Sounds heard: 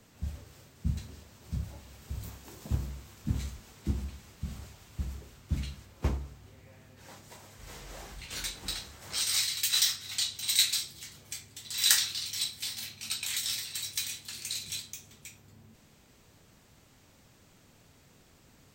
footsteps, keychain